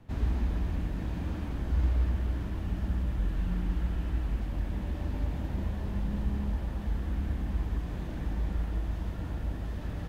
Staircase Ambience INT Gdn Floor Hum Traffic
This is a recording of the ambience in the staircase of a building in which my studio is located. Very nice hum, some people talking, traffic and background noises.